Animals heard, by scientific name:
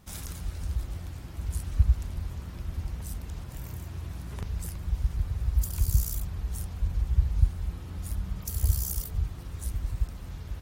Chorthippus albomarginatus